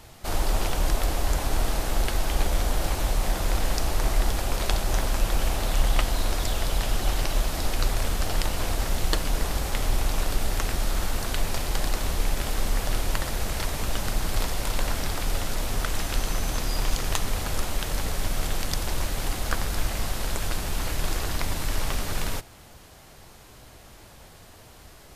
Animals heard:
Black-throated Green Warbler, Purple Finch